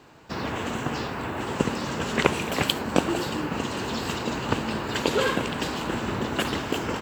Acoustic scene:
residential area